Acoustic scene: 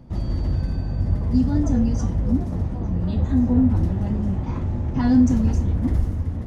bus